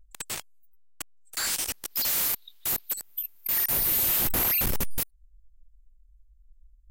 Results from running randomly-generated neural networks (all weights in neuron connections start random and then slowly drift when generating). The reason could be input compression needed for network to actually work. Each sound channel is an output from two separate neurons in the network. Each sample in this pack is generated by a separate network, as they wasn’t saved anywhere after they produce a thing. Global parameters (output compression, neuron count, drift rate etc.) aren’t the same from sample to sample, too.
glitch, lo-fi, digital, noise, harsh, neural-network, random